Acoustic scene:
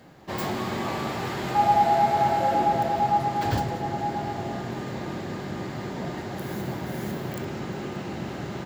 subway